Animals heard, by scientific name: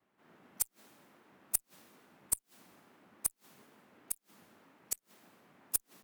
Eupholidoptera schmidti